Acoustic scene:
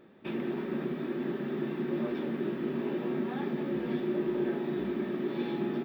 subway